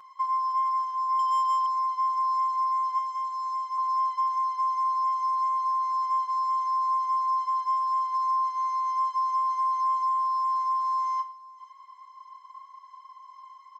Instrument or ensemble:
baroque alto recorder